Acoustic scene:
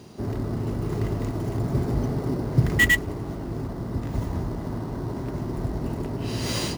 car